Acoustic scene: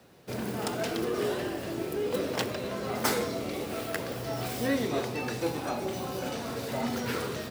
crowded indoor